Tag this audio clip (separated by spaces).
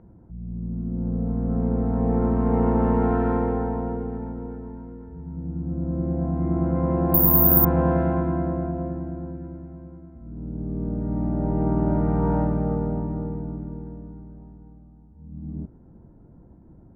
f-sharp swell chords sweet strong synthetic